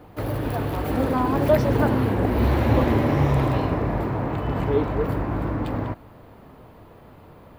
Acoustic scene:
street